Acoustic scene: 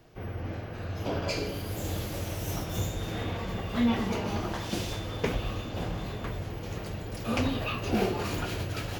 elevator